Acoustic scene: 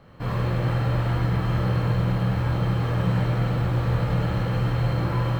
elevator